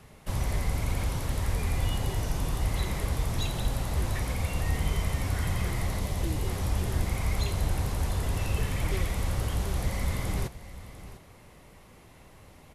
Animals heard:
American Robin, Wood Thrush